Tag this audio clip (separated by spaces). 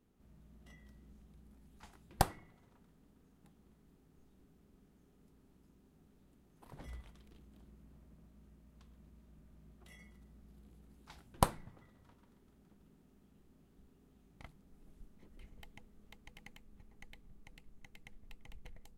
close closing door open opening refrigerator